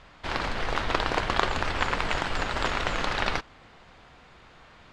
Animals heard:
Black-and-white Warbler